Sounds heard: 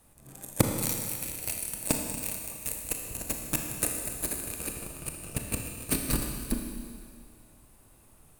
crackle, tearing